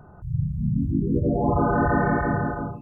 Drifting into Dreamland
A dream/flashback sequence
abstract, dream, dreamlike, effect, flashback, FX, imagination, mind, sequence, SFX, sound, weird